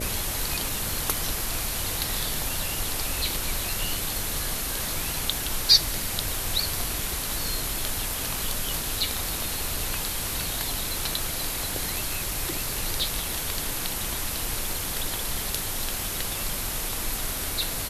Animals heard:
Eurasian Skylark, Hawaii Amakihi